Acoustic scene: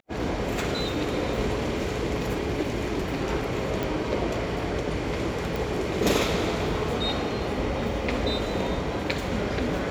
subway station